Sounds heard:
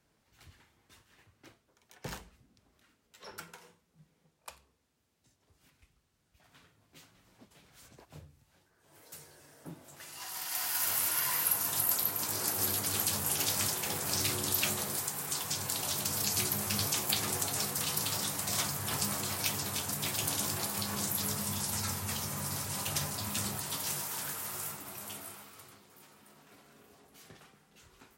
door open close, footsteps, light switch, running water